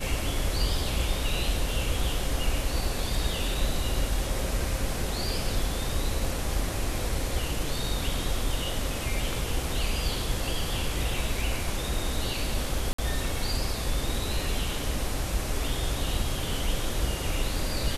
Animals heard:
Eastern Wood-Pewee, Red-eyed Vireo, unidentified bird